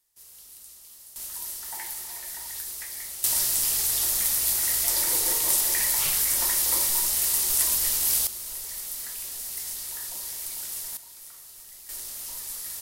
Raw audio of a shower being turned on, left for about 30 seconds, and then turned off and the remaining water being drained. The recorder was about 1.5 meters away from the shower.
An example of how you might credit is by putting this in the description/credits:
The sound was recorded using a "H1 Zoom recorder" on 29th August 2016.
Shower, Running, Wet, Water, Bathroom